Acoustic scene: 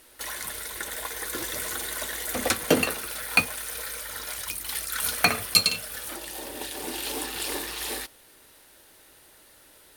kitchen